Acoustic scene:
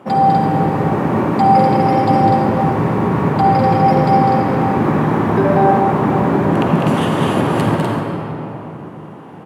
car